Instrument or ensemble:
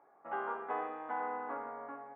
solo piano